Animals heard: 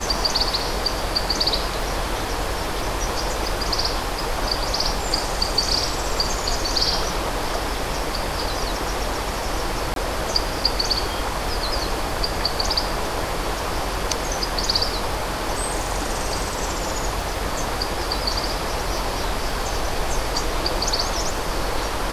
Cabanis's Wren